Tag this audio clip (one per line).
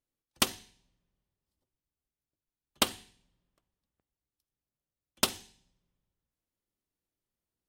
break
breaking-glass
indoor
window